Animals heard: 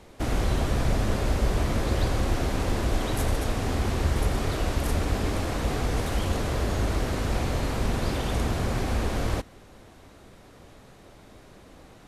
Red-eyed Vireo